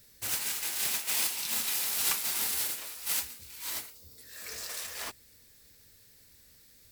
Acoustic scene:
kitchen